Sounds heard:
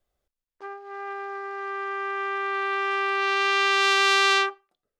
trumpet, brass instrument, musical instrument, music